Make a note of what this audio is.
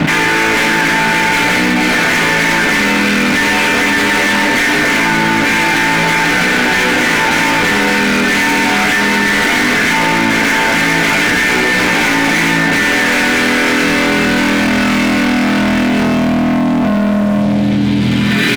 Figured I'd finally give back to this great site. Here's a thrashy guitar riff I just improvised and recorded. I have no use for it, as it isn't my style and I was just messing around. enjoy.
guitar, guitar-riff, heavy, metal, punk, rhythm, rock, strumming, thrash